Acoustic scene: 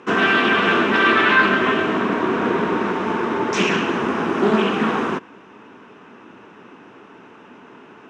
subway station